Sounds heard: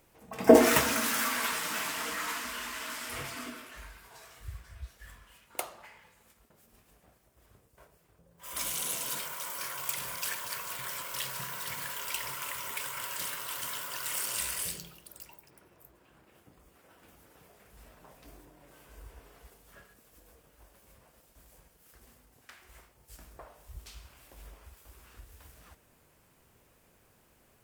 footsteps, light switch, running water, toilet flushing